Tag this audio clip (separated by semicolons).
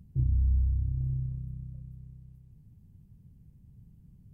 moog; synth; bass; micromoog; analog